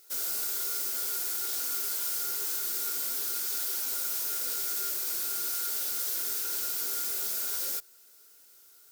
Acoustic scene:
restroom